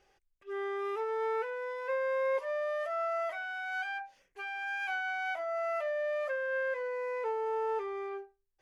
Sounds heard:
wind instrument and woodwind instrument, musical instrument, music